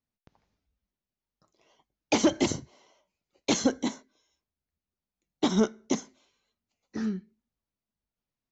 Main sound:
cough